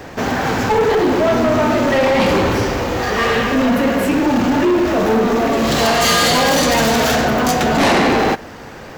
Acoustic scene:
crowded indoor